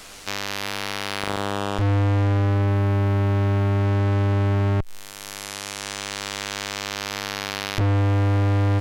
EM magnetic valve01
electromagnetic scan of a magnetic valve opening and closing. sounds a lot like synthesized sound.
electromagnetc, electronic, pulse, scan, synthesizer, valve